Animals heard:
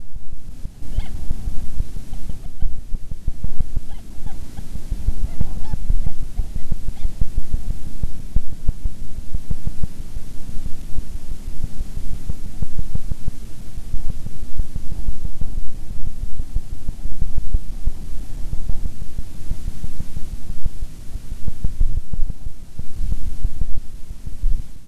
Hawaiian Petrel